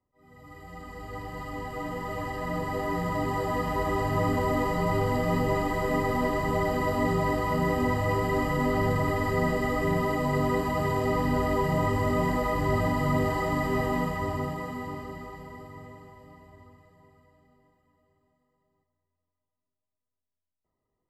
Deep and dark dramatic pad with alot of disonances. Dim / Aug chords in perfect harmony